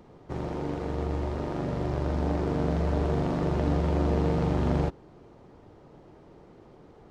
NEIGHBORS LAWNMOWER
the neighbor at 7am on a Sunday morning.
Made with an Arp Odyssey (synthesizer)